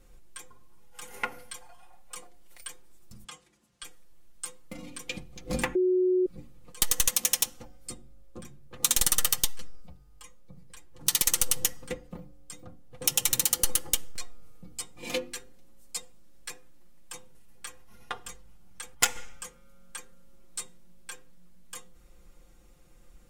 Pendulum clock
My wall clock from the year 1913. Nice slightly irregular tick-tock sound, one'clock chime and later eight o'clock chime. Near the end winding-up sound.
Recorder: PC, Lexicon Alpha
Microphone: DEXON MC100 condenser microphone
Processing: None
chime, clock, pendulum, pendulum-clock, tick, vintage, wall-clock